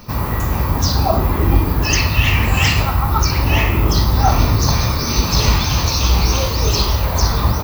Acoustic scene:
park